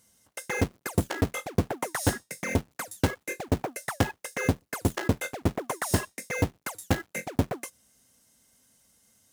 mm sidbox.01-demo
Short techno beat demo of all the sounds on my sidbox.01 kit.
Programmed and sequenced on an Elektron Monomachine SFX-60, using only SID 6581 machines.
*No compression, limiting, EQ added*
c64, beat, sid, lofi, techno, 6581, monomachine, analog